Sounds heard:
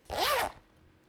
zipper (clothing), domestic sounds and home sounds